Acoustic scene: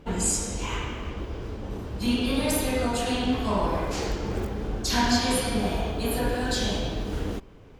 subway station